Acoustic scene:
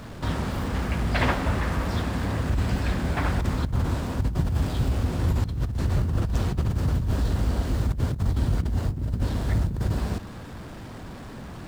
residential area